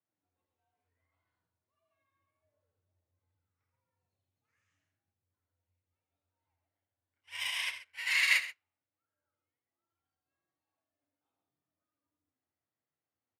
120406-000 Hyacinth Macaw zoo
Calls of the second biggest parrot of the world, Hyacinth_Macaw in the Cologne zoological garden. Zoom H4n